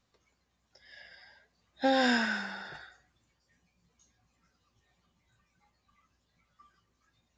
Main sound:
sigh